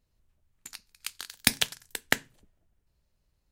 breaking shards of glass on a concrete floor under a boots heel
recorded with zoom h6